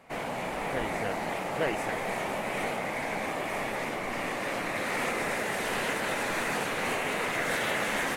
Geiser - Iceland
A geiser, so a lot of noise